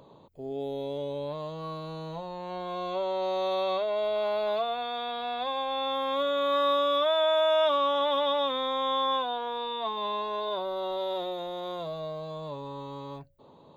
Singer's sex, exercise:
male, scales